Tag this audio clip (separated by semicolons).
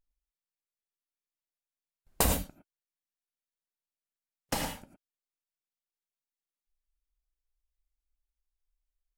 bathroom; CZ; Czech; Panska; spit